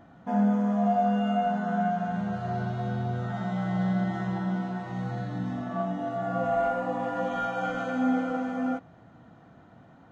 Content warning
This is extracted and processed audio from webcams. What you are hearing is background noise that I've amplified, and sometimes dialogue that is processed beyond recognition.